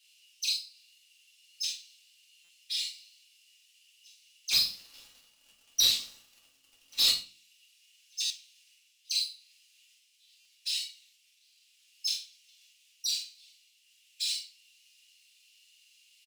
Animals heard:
Black-headed Saltator